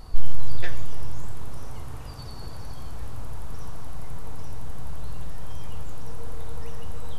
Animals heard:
Gray Catbird, Red-winged Blackbird